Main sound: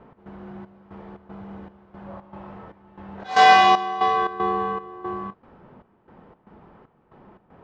bell